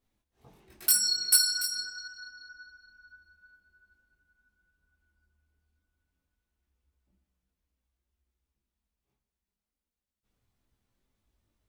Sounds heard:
doorbell, door, domestic sounds and home sounds, alarm